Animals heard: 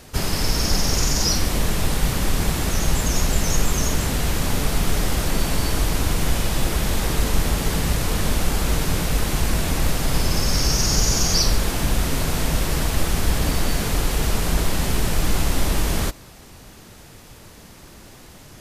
Black-and-white Warbler, Black-throated Green Warbler, Northern Parula